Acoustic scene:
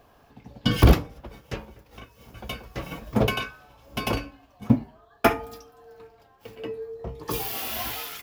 kitchen